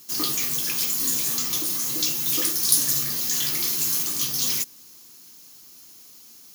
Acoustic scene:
restroom